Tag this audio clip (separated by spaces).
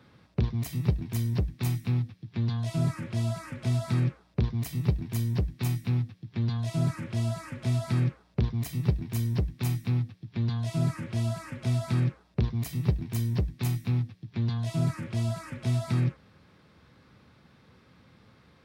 beat bass velocity busy